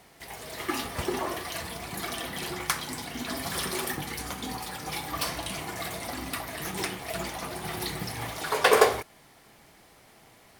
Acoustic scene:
restroom